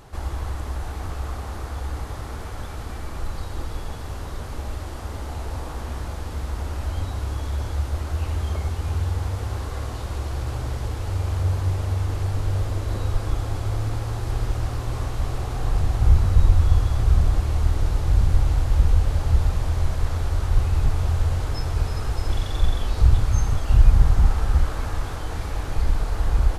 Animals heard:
Black-capped Chickadee, Song Sparrow